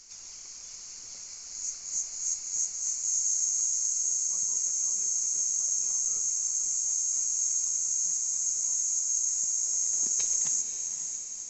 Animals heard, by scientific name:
Tibicina haematodes